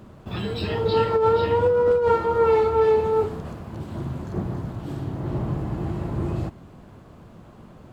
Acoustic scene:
bus